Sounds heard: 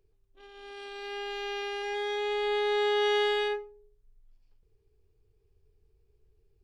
bowed string instrument, musical instrument, music